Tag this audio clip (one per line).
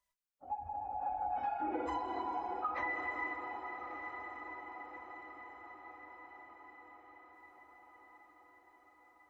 conclusion
exclamation-mark